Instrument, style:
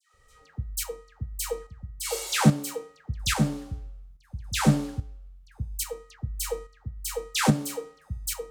drum kit, funk